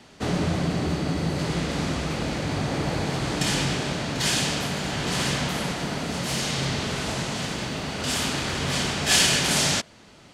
steel factory006
Unprocessed stereo recording in a steel factory.
industrial, noise